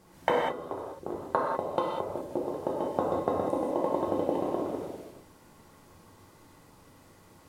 Rolling Can 28
Sounds made by rolling cans of various sizes and types along a concrete surface.